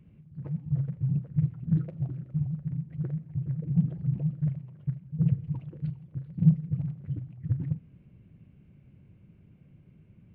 Layer 2 of being poisoned. Sound made for a cancelled student game.
Bubbles, Poison, Videogame